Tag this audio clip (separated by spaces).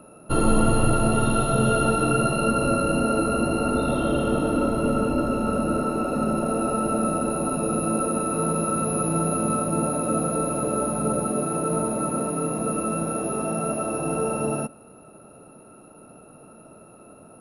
ambience cinematic dark eerie sample